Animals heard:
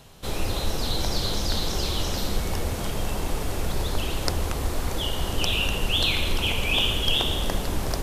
Ovenbird, Red-eyed Vireo, Scarlet Tanager